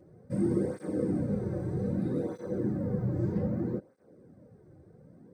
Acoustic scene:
subway